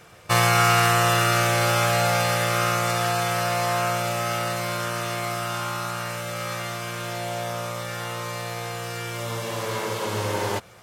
Random Siren Ambience
This is a Synth of a 500AT 10/12 Port, 500AT 9/12 Port, and a Fantasy 500AT 8/10 Port. All Sirens sound Alert in an All-Clear Simulation.